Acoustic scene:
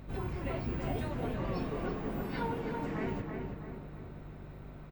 bus